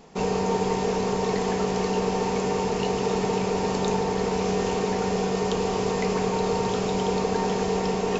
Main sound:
pump